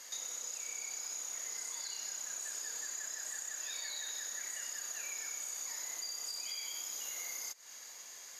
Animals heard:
Amazonian Motmot, Buff-throated Woodcreeper, Hauxwell's Thrush, Piratic Flycatcher, Spix's Guan